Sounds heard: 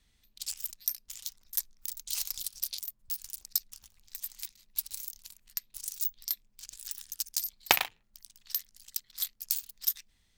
coin (dropping), domestic sounds and home sounds